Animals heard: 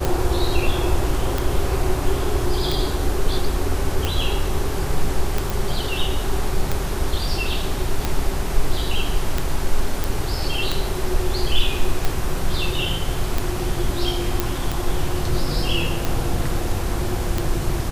Evening Grosbeak, Red-eyed Vireo